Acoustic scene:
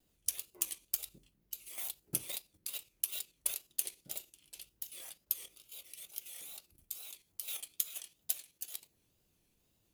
kitchen